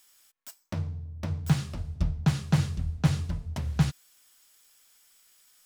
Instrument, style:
drum kit, rock